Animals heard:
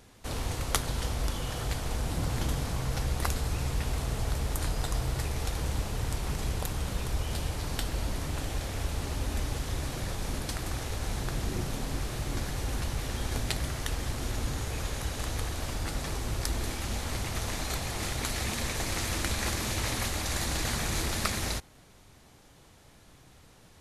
unidentified bird